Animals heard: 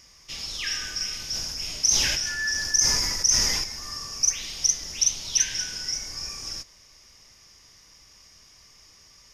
Black-faced Antthrush, Bright-rumped Attila, Buff-breasted Wren, Hauxwell's Thrush, Screaming Piha